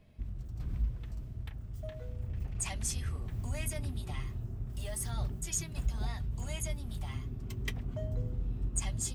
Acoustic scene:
car